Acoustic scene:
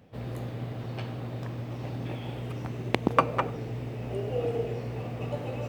restaurant